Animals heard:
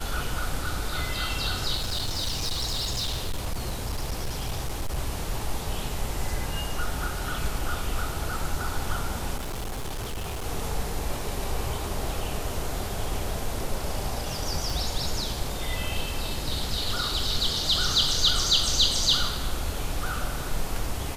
American Crow, Black-throated Blue Warbler, Chestnut-sided Warbler, Ovenbird, Red-eyed Vireo, Wood Thrush